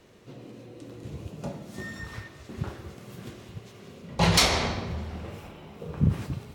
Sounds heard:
door open close, footsteps